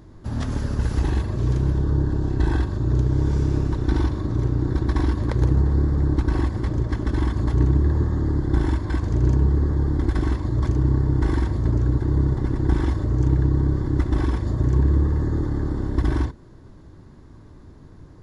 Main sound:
car